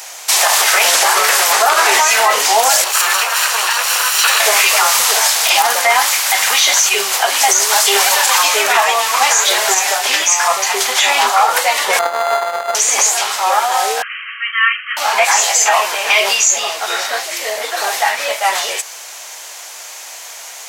Train Luzern-Engelberg
Train from Luzern to Engelberg. There's some people talking Swiss-german. You can hear the announcement through the speaker, the door, and the start
schweizerdeutsch, train, swiss-german, Station, announcement, Luzern, Engelberg, voice, ambience, people, field-recording